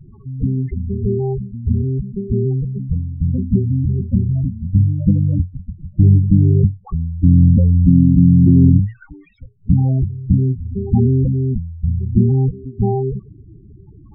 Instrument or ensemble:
acoustic guitar